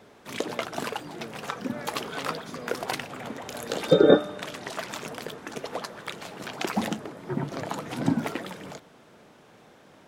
'Lost Devices' Water Themed Audio Artwork in Dutch Countryside
Mono recording of an art installation consisting of speakers laying in the water in Roelofarendsveen, a village in the Dutch countryside. You can hear the watery computer-manipulated sounds from the speakers, as well as the real nature sounds of the area. Recorded in the summer of 2011 with my iPhone 4 (Blue FiRe app).